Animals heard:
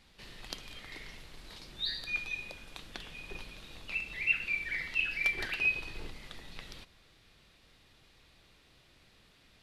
Iiwi, Red-billed Leiothrix